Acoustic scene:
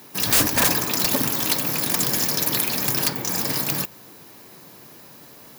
kitchen